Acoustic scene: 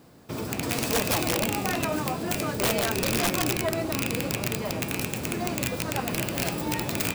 crowded indoor